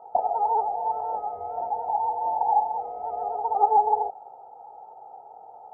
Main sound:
mosquito